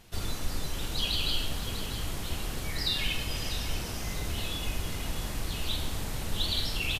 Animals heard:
Hermit Thrush, Red-eyed Vireo, Wood Thrush